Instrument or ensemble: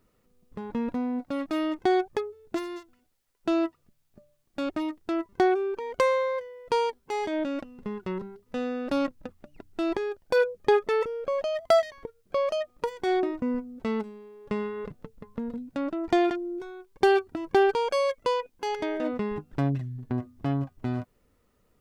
acoustic guitar